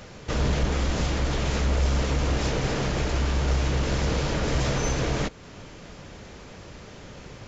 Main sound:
fan